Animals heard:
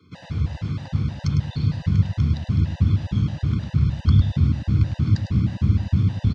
Olive-sided Flycatcher, Yellow-bellied Flycatcher